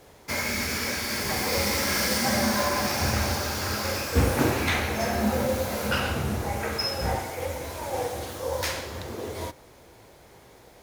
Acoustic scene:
restroom